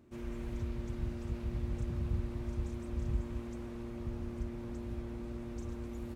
Little tiny birds hiding in some small trees. There is some AC background noise.
nature, bird, birdsong, field-recording, birds